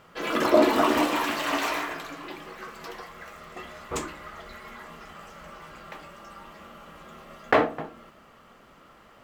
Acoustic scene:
restroom